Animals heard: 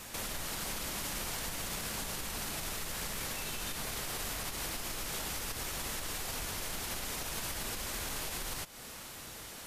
Swainson's Thrush